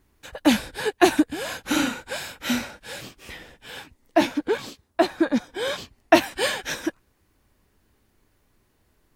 woman run and breath
breathe, female, human, run, breathing, breath, heavy, pant, panting, running, woman